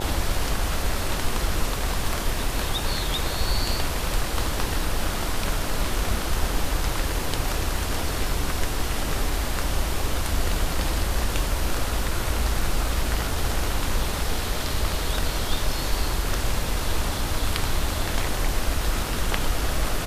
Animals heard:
Black-throated Blue Warbler